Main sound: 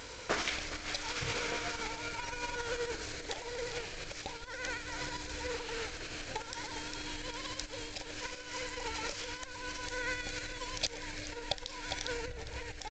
mosquito